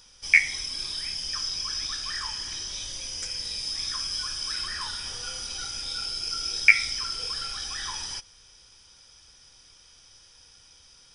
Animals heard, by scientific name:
Leptodactylus fuscus, Pithecopus azureus